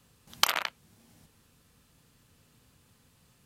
wood impact 11
A series of sounds made by dropping small pieces of wood.
block, crash, drop, hit, impact, wood, wooden